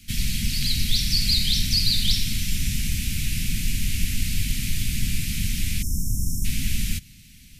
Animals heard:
Common Yellowthroat